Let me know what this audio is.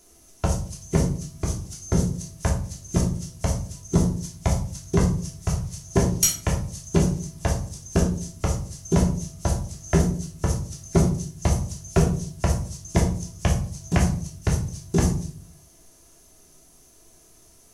OPEN UP Pt2 Percussion
A collection of samples/loops intended for personal and commercial music production. For use
All compositions where written and performed by
Chris S. Bacon on Home Sick Recordings. Take things, shake things, make things.
acoustic-guitar, beat, drum-beat, Folk, harmony, looping, loops, percussion, rock, samples, synth, vocal-loops